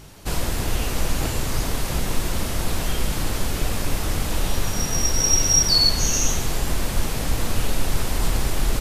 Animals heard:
Black-throated Green Warbler, Red-eyed Vireo